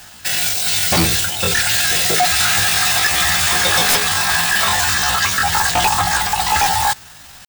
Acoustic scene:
kitchen